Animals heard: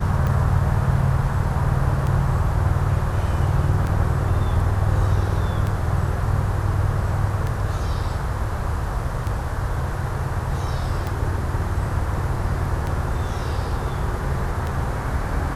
Blue Jay, Gray Catbird